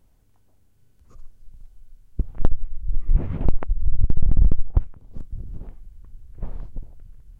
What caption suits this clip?
Making noises with textile. Recorded in XY-Stereo with Rode NT4 in Zoom H4.